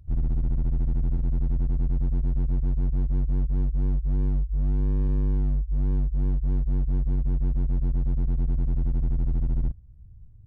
sub-wobble-up-and-down
Sound effect or weird sub bass wobble down loop. 8 bars in length at 140 bpm
I used audacity to generate two tones both 49 or G (g1). On one I applied a sliding pitch shift down a full octave. For some reason this creates a nice wobble down. I duplicated it, and reversed the first half to make a longer wobble up and down.
140-bpm, 140bpm, audacity, bass, down, dub, dubstep, loop, low, pitch-shift, power, power-down, power-up, sine, sub, sub-bass, tech, technology, up, wobble